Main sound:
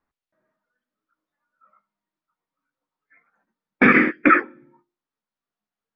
cough